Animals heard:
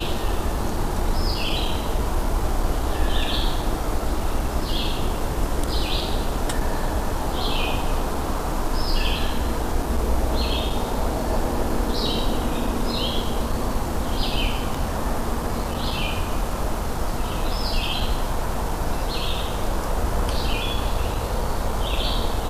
Blue Jay, Eastern Wood pewee, Red-eyed Vireo